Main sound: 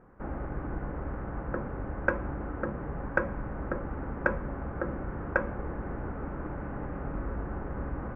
valve